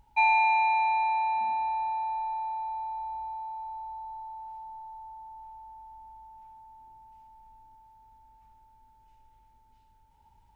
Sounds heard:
doorbell, door, domestic sounds and home sounds, alarm